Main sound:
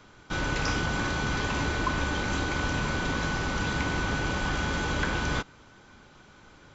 pump